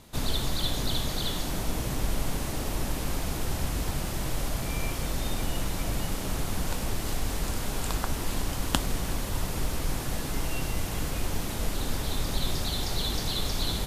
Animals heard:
Hermit Thrush, Ovenbird